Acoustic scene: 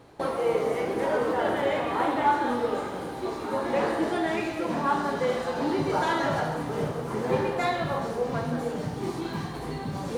crowded indoor